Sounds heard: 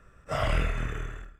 animal